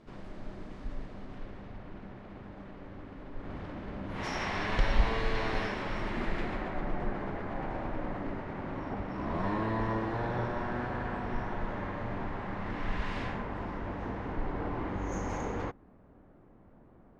1 minute of Brisbane city around midnight.